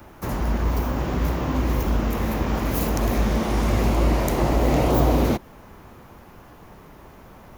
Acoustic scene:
street